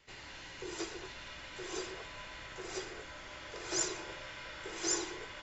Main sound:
slide rail